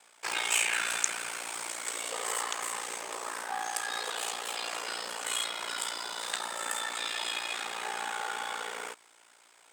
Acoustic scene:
subway station